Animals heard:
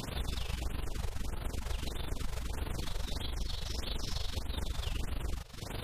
Blue-headed Vireo, Ovenbird